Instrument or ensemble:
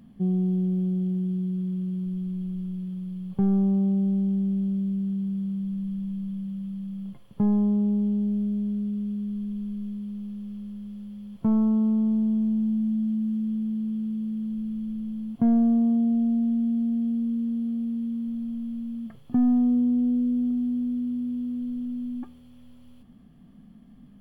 electric guitar